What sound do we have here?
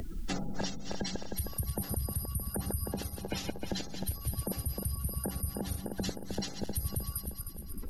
A drum pattern in 7/4 time. Decided to make an entire pack up. Any more patterns I do after these will go into a separate drum patterns pack.
7, 7-8, 8, drum, full, kit, pattern